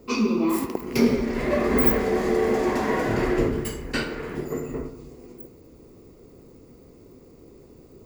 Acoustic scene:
elevator